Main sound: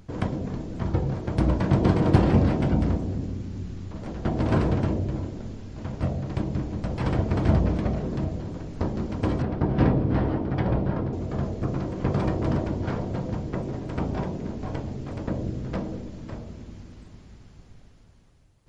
drums